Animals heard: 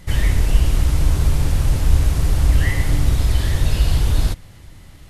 Veery